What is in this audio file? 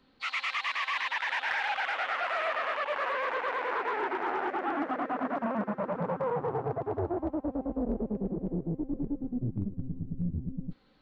Harsh, distorted dropping filter sweep from a Clavia Nord Modular synth.
bleep, clavia, distorted, drop, filter, fx, harsh, modular, sweep